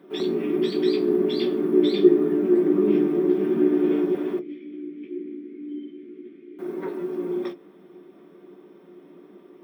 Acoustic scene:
park